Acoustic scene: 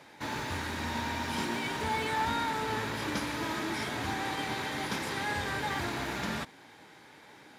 car